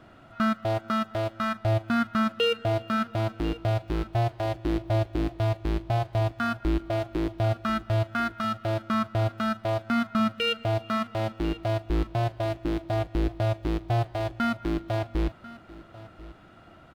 The Forge Bass Line (4/4 120bpm)
This is a bass line from a recent song I made. It is loopable at 4/4 120bpm and follows a strict quantization.